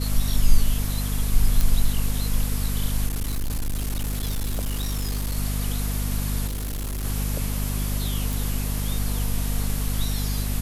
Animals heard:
Eurasian Skylark, Hawaii Amakihi